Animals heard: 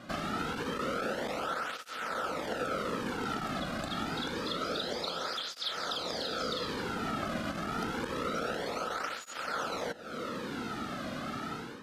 Ovenbird, Winter Wren